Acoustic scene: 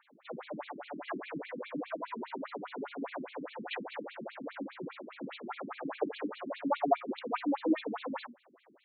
restaurant